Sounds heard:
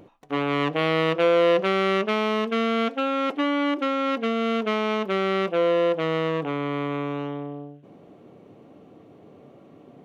wind instrument and woodwind instrument, musical instrument, music